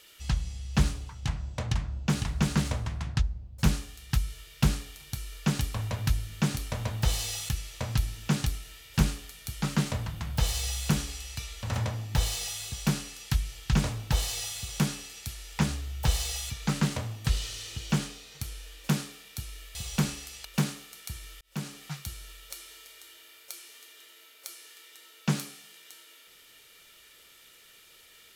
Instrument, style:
drum kit, jazz